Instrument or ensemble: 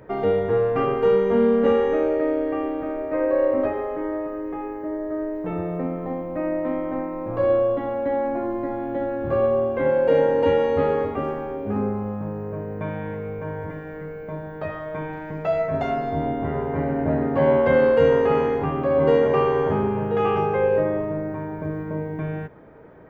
solo piano